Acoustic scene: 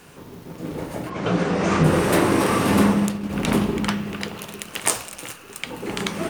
elevator